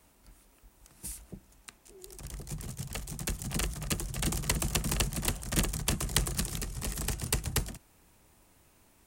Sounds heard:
keyboard typing